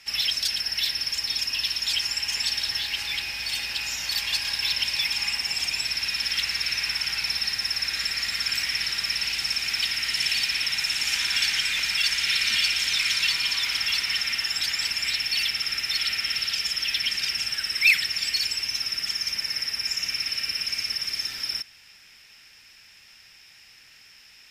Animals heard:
African Black-headed Oriole